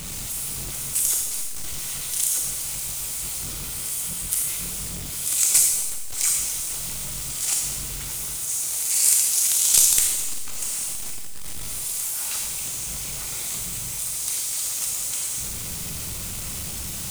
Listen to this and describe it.
Peling Onions
Primo, vegetables, LM49990, chef, EM172